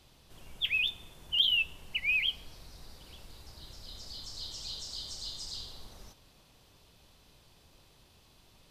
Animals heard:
Chestnut-sided Warbler, Mourning Warbler, Ovenbird, Red-eyed Vireo, Scarlet Tanager